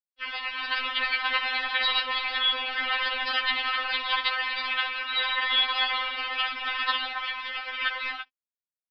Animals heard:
Black-capped Chickadee, Wood Thrush